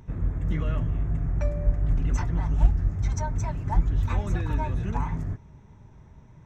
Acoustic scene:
car